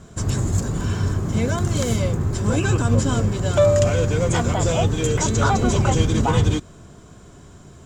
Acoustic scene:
car